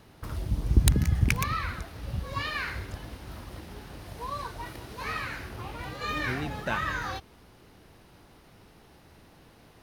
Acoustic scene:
park